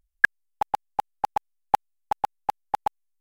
a stereo click track generated in audacity. 6 clicks in the left, 8 in the right.
beep, triplets